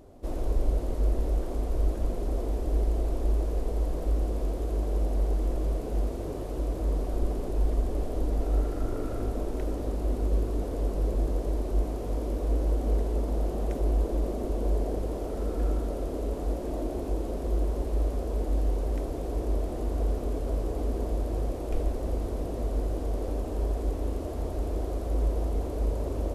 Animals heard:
Downy Woodpecker